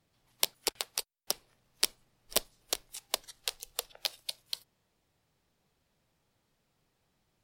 pigeon footsteps on parquet floor
Footsteps of a pigeon walking on a parquet floor.
Recording device: Pixel 4 XL
footsteps, walking, step, steps, hardwood, bird, walk, parquet, noise, floor, wood, feet, pigeon